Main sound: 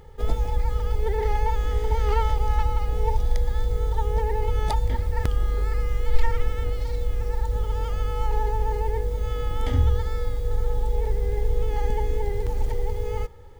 mosquito